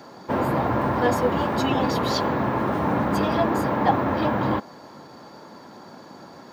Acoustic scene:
car